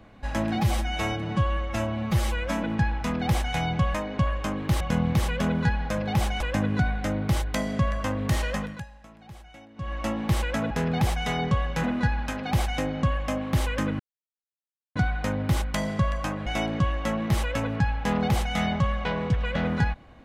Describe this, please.
Progressive element - electronic track
Proressive element - electronic track,
DAW:Ableton live,Kontakt,silenth1.
club, synth, rave, music, house, element, techno, electronic, Proressive, sound, beat, bounce, trance